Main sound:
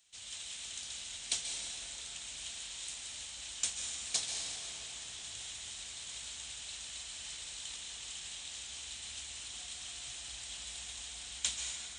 cat meow